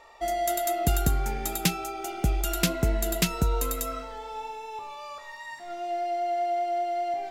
Sad Hard Beat.
Hip Hop Type Sad Beat 153bpm. I Made it on abelton live lite.
hard, beat, drum, bass, sad, loop